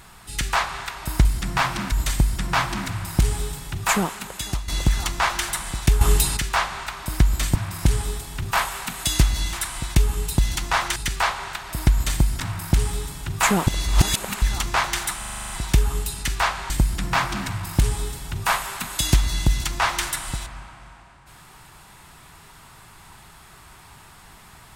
Hip hop beats vinyl
a hip hop beat oldskool sound
beat, beats, dnb, drum, drum-loop, drums, loop, percs, rhythm